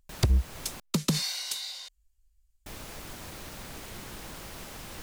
Skrillex Equinox Style Drumloop
Tried to emulate the drum sound in Skrillex-Equinox. I love how low pitch and punchy these snares and kicks are so heres my interpretation. Layered accoustic drums with saturated electro ones. Enjoy!
loop, 909, Skrillex, Saturated, drum, Accoustic, Tape, kick, combo, snare, Punchy